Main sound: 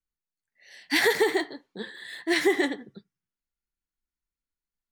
laughter